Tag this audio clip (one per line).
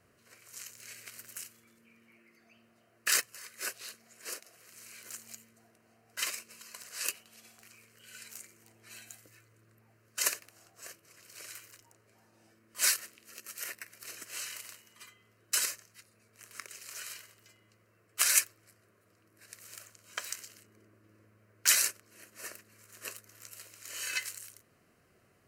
dig
digging
digging-sand
gardening
OWI
sfx
shovel
shoveling
sound-effect